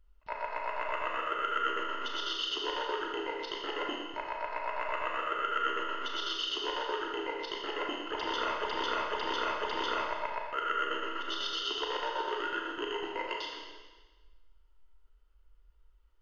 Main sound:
speech